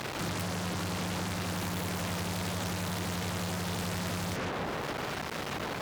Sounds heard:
microwave